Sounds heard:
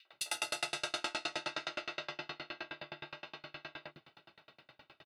crash cymbal, cymbal, percussion, musical instrument, music